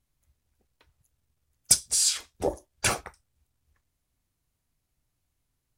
2 of 3 insectoid talking sounds I did on my phone after watching a half decent sci-fi anime with insectoids in it but didn't have a good enough talking sequence imho. •√π¶∆°¥
bug, clicking, creature, fx, gabber, insect, Insectoid, monster, mutant, sci-fi, space, weird